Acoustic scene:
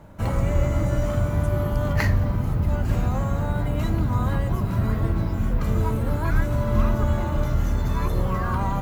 car